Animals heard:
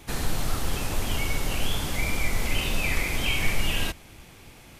Rose-breasted Grosbeak, Wood Thrush